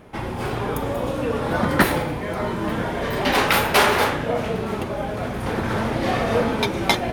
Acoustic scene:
crowded indoor